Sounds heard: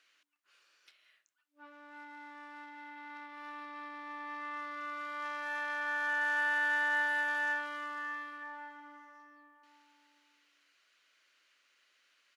wind instrument and woodwind instrument, musical instrument, music